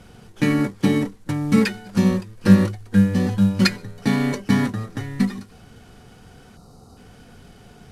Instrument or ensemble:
acoustic guitar